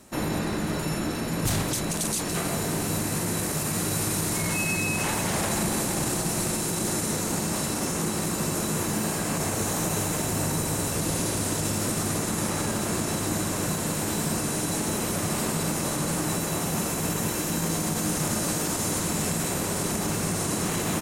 wreck wet
artificial soundscape of the interior of a sinking ocean liner - with rushing water, screams, alarm bell and crushing metal
alarm, scream